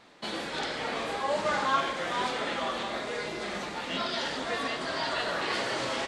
nyc esb ticketwindow2
The ticket window at the Empire State Building in Manhattan recorded with DS-40 and edited in Wavosaur.
empire-state-building, field-recording, new-york-city